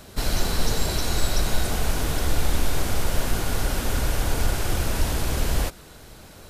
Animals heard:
Pine Warbler